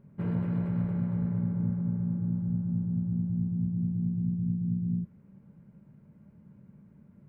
alien boiler room
I don't exactly remember how I made this (it's an old file of mine), but I'm sure I'm still using my post-processed (and realtime!) guitar techniques to create those weird sounds. The drone itself is, I think, a heavily modified sinewave synth.
background, boiler, dark, creepy, alien, effect, room, scary, drone